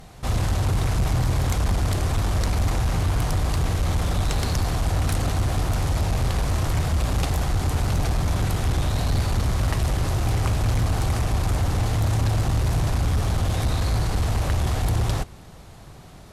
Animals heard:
Eastern Wood-Pewee